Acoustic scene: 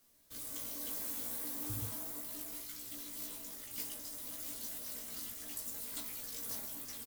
kitchen